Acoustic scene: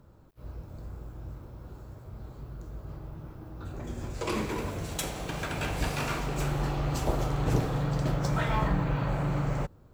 elevator